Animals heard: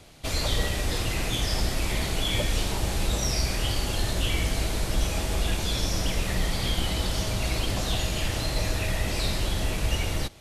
Gray Catbird